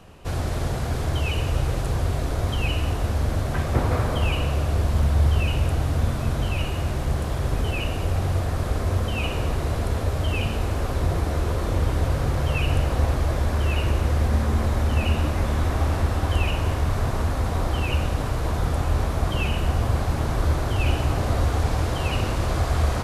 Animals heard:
Baltimore Oriole